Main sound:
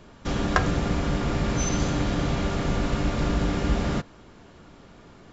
valve